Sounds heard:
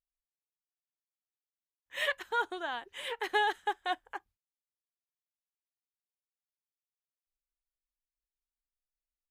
chuckle and chortle, laughter, human voice